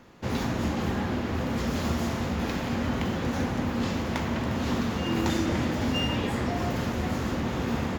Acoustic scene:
subway station